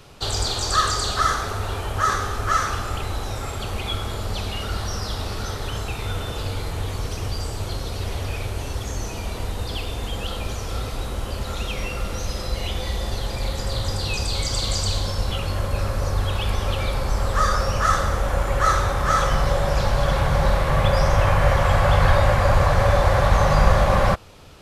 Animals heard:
American Crow, Gray Catbird, Ovenbird